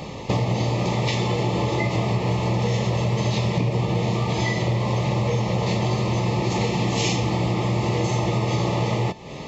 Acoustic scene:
elevator